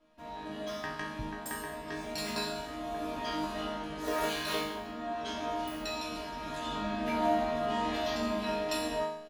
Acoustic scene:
restaurant